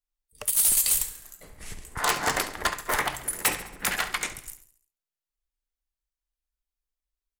opening Padlock
close, closing, door, gate, key, keys, lock, locking, open, opening, padlock, shut, squeak, unlock, unlocking, wood, wooden